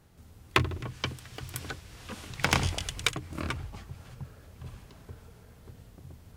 chair sitting 3
By request.
Foley sounds of person sitting in a wooden and canvas folding chair. 3 of 8. You may catch some clothing noises if you boost the levels.
AKG condenser microphone M-Audio Delta AP
chair, creek, foley, wood